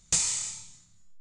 Sabian AAX Chinese 3
chinese crash, china, drum kit, drums, crash, percussion cymbals cymbal sample sabian
china, chinese, crash, cymbal, cymbals, drum, drums, kit, percussion, sabian, sample